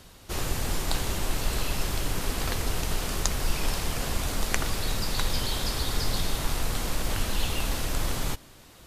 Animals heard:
Ovenbird, Red-eyed Vireo